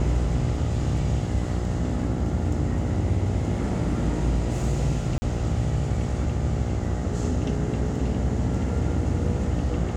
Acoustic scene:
bus